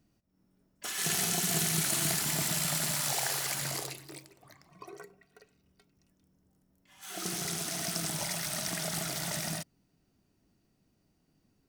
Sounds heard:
sink (filling or washing), water tap and faucet, domestic sounds and home sounds